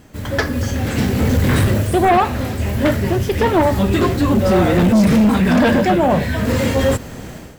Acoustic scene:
restaurant